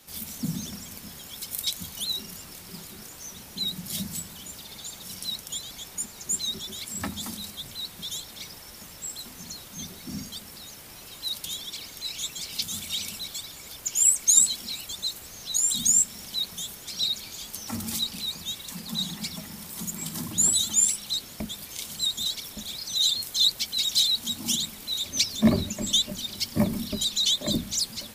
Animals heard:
Red-billed Firefinch, Red-cheeked Cordonbleu